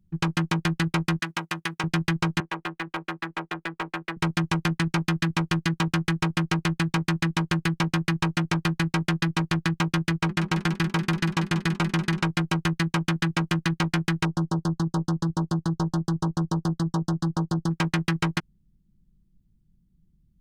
Some recordings using my modular synth (with Mungo W0 in the core)
Mungo, Synth